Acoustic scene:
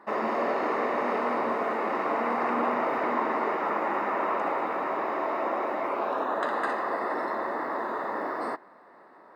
street